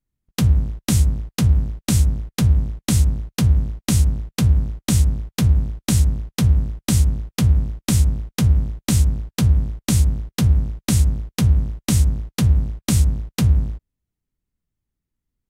PapDrum 1 4/4 120bpm
This is part 1 of the same drum line from a recent song I made.
4, 120-bpm, hard, techno, quantized